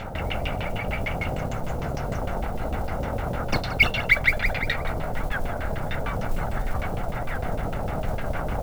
Birds of Noosa Biosphere Reserve
Extraordinarily clear and joyful birdsong. Recorded in Noosa Biosphere Reserve near Noosa, Queensland, Australia in October 2013.
Australia, Noosa, Queensland, Queensland-Australia, bird, birds, birdsong, field-recording, flock, flocks, forest, nature